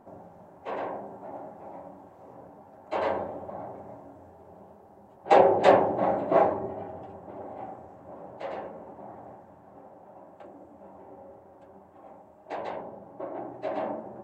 GGB A0222 tower NEW
Contact mic recording of the Golden Gate Bridge in San Francisco, CA, USA from the west surface of the east leg of the north tower. Recorded October 18, 2009 using a Sony PCM-D50 recorder with Schertler DYN-E-SET wired mic.
bridge, cable, contact, contact-mic, contact-microphone, DYN-E-SET, field-recording, Golden-Gate-Bridge, metal, microphone, Schertler, Sony-PCM-D50, steel, steel-plate, wikiGong